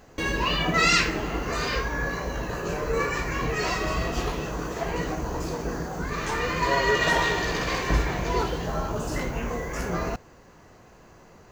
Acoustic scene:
residential area